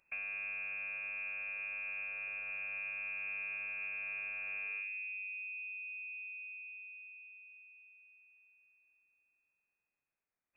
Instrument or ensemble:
cello